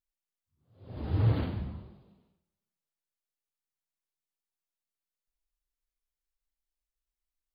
long wispy woosh3
01.24.17: Long slowed-down woosh for motion design with a lessened low-end.
attack, high, light, long, motion, move, moving, swing, swish, swoosh, whip, whoosh, wispy, woosh